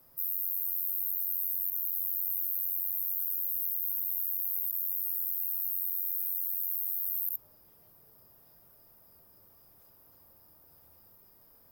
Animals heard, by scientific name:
Ruspolia nitidula